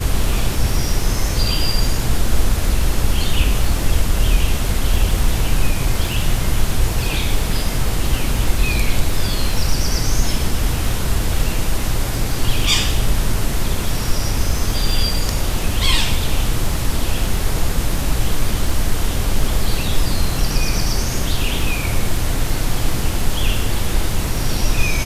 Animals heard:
Black-throated Blue Warbler, Black-throated Green Warbler, Red-eyed Vireo, Tufted Titmouse, Yellow-bellied Sapsucker